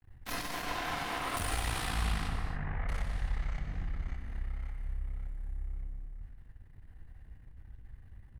Spell explosion
Heavily relying on granular synthesis and convolution
loud, impact, magic, explosion, spell, wizard